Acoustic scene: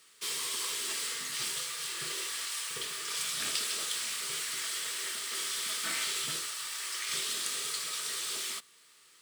restroom